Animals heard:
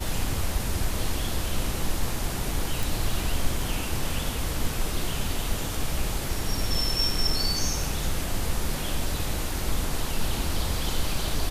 Black-throated Green Warbler, Ovenbird, Scarlet Tanager